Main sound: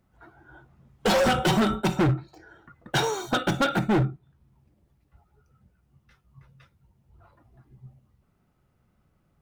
cough